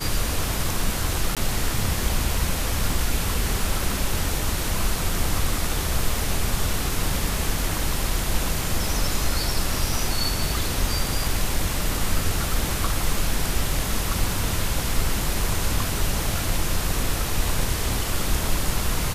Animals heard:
Black-throated Green Warbler, Brown Creeper